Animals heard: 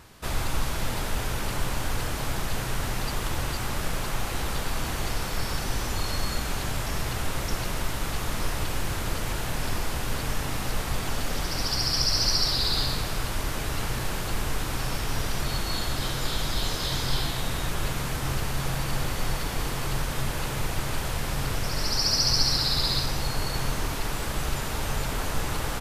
Black-throated Green Warbler, Blackburnian Warbler, Dark-eyed Junco, Ovenbird, Pine Warbler